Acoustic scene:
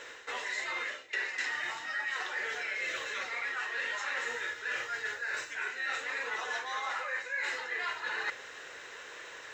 crowded indoor